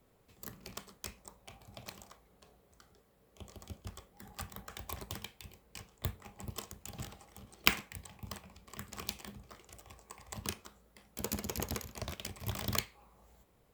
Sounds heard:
keyboard typing